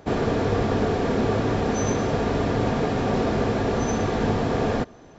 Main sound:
fan